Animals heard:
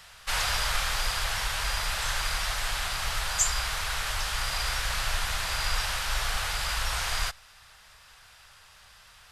Rufous-capped Warbler